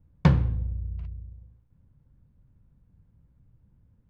A low pitched, lo-fi, very fat sounding drum kit perfect for funk, hip-hop or experimental compositions.
funky, phat, stereo, lo-fi, drums, drum